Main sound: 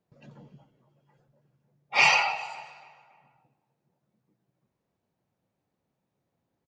sigh